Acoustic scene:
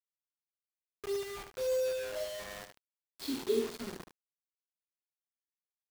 elevator